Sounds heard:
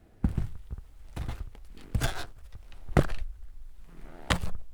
walk and footsteps